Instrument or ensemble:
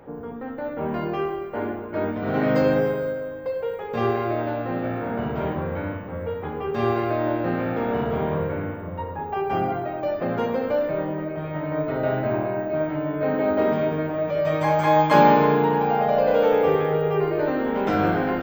solo piano